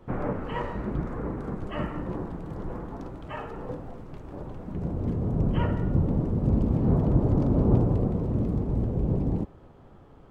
Ambiente nocturno grabado en el barrio de Florida, Buenos Aires.
Perro y trueno en una noche de verano.
Grabado con zoom h4n + Sennheiser ME66
Night scene recorded in the neighborhood of Florida, Buenos Aires.
Dog and thunder on a summer night.
Recorded with h4n zoom + Sennheiser ME66